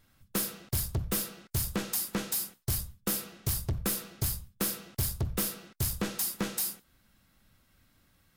11-8 beat b ext
A drum pattern in 11/8 time. Decided to make an entire pack up.
08, 11-08, 11-8, 8, full, kit, pattern, real, sounds